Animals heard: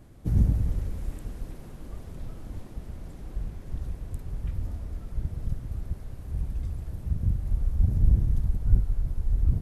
Canada Goose